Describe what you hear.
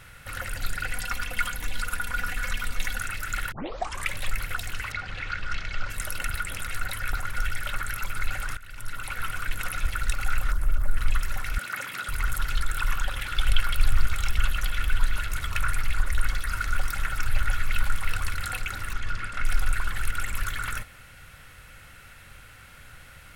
Chiemsee Fraueninsel Frühling Regenrinne
Recorded on Chiemsee's Fraueninsel during a rainy day in spring.
Recording Device: Zoom H4 1st generation w/MD421 emulation.
Editing and normalizing to -3dB using audacity 2.1